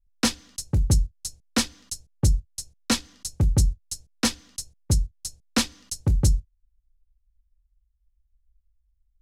BoomBap Drums 90 BPM
samples, chill, music, sample, 76